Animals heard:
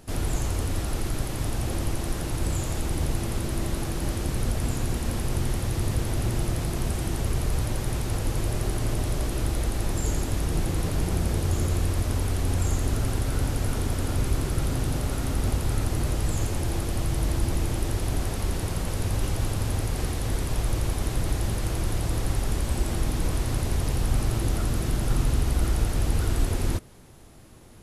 unidentified bird